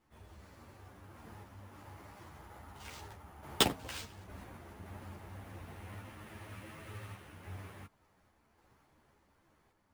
date: 2010, 21th Feb.
time: 03:00 PM
place: via Buonriposo (Palermo, Italy)
description: Sound recorded in a house on one side overlooking a fairly busy street and on the other side overlooking a huge garden. This is the sound of a hoe who plows the ground.